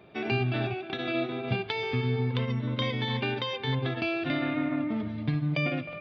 Dm Improvisation LooP
This is improvisation, record by guitar rig, whith using guitar pedals effects: tremolo, reverberation, overdrive. Improvisation played on loop-rhyphm, syncopation, seventh chords. I don know what the temp heare. This record made by spontaneously:)
looks like at jazz music:)
chord, electric, experimental, guitar, Improvisation, jazz, loop, overdrive, power-chord, reverberation, riff, rock, solo, syncopation, tremolo